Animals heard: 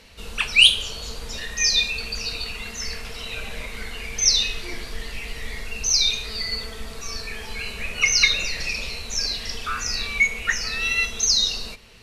Apapane, Hawaii Amakihi, Iiwi, Warbling White-eye